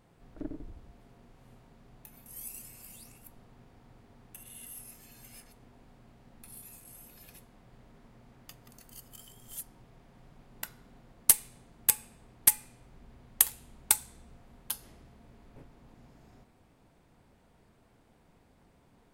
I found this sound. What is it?
Knife Sharpening
Two kitchen knives sharpening then clinking against each other.
draw, scrape, Sword, Clinking, percussion, kitchen, Sharpening, knife, hit, metal, Sharp